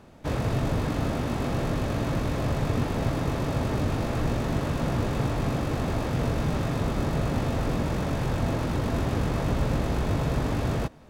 fan helsinki socispihavalko
One in a collection of fans, all in the same back yard. This one has a very interesting scrambling pattern. Among my other fan sounds you can find other individually pointed recordings of this group of fans. Field recording from Helsinki, Finland.
Check the Geotag!